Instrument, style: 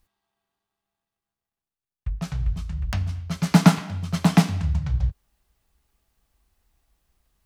drum kit, pop